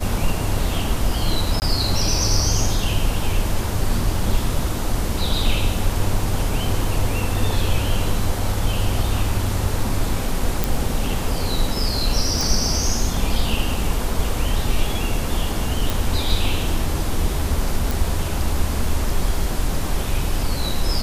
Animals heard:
Black-throated Blue Warbler, Blue-headed Vireo, Red-eyed Vireo, Rose-breasted Grosbeak, Scarlet Tanager